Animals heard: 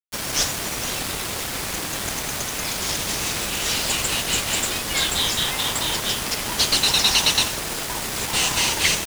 Rattling Cisticola